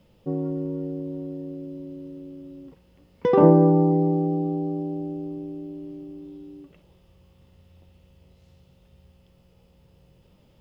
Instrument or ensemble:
electric guitar